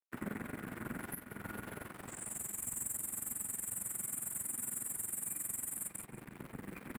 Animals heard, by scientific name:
Gomphocerippus rufus